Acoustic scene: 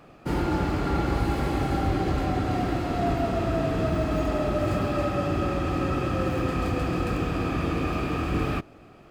subway